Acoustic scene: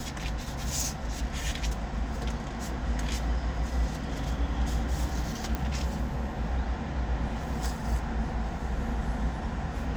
residential area